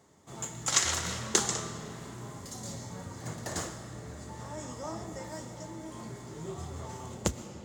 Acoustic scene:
cafe